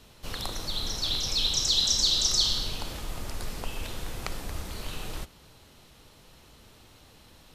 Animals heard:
Ovenbird, Red-eyed Vireo